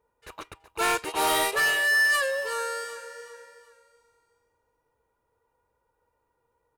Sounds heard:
harmonica, musical instrument, music